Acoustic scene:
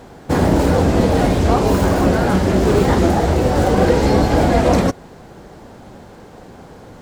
crowded indoor